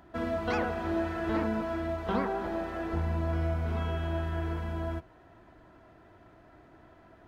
I combined the two, to be used as a background music for one scene in my performance.
Thank you!